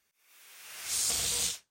Balloon Sample 01
Recording of a rubber balloon.
I wanted to see what I could capture just using my phone's internal microphone(s).
Simple editing in ocenaudio.
recording, experiment, balloon, smartphone, rubber, air, pressure, fun, Ballon, simple